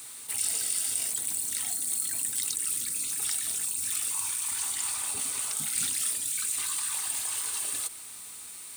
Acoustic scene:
kitchen